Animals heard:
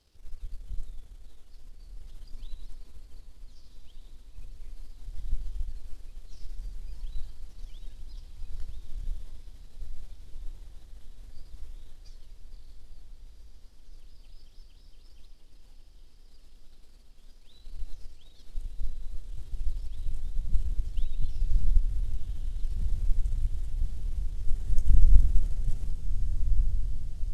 Eurasian Skylark, Hawaii Amakihi